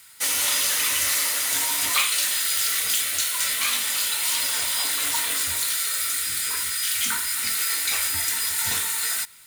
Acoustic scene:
restroom